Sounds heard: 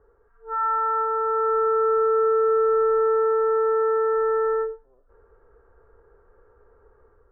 wind instrument and woodwind instrument, musical instrument, music